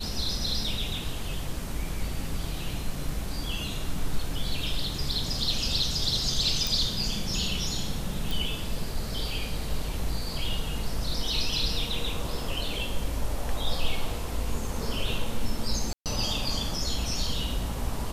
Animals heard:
Black-throated Green Warbler, Indigo Bunting, Mourning Warbler, Ovenbird, Pine Warbler, Red-eyed Vireo